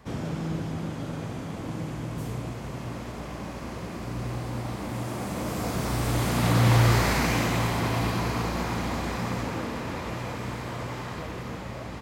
4ch surround recording of the Ulica branitelja Dubrovnika in Dubrovnik / Croatia. It is early afternoon in high summer, lots of traffic, cars scooters, buses and pedestrians, are passing.
Recorded with a Zoom H2.
These are the REAR channels of a 4ch surround recording, mics set to 120° dispersion.